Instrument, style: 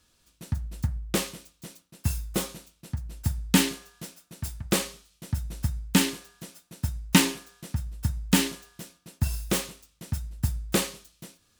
drum kit, funk